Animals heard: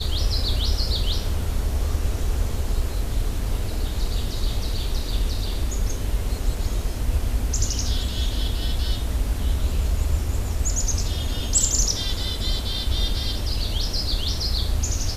Black-and-white Warbler, Black-capped Chickadee, Common Yellowthroat, Ovenbird